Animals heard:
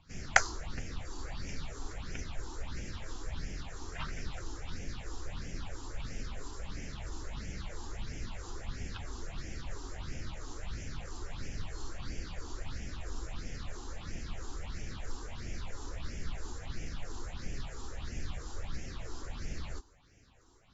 Black-throated Green Warbler